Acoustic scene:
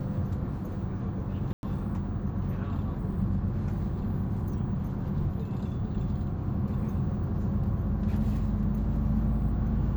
bus